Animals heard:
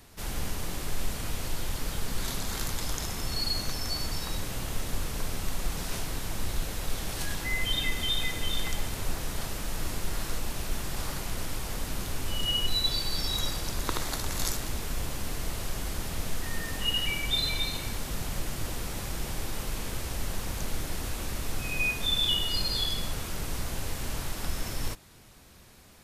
Black-throated Green Warbler, Hermit Thrush, Ovenbird